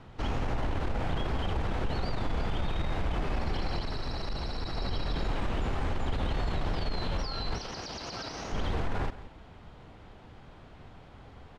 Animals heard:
Black-throated Blue Warbler, Blackburnian Warbler, Eastern Wood pewee, Pine Warbler, Red-eyed Vireo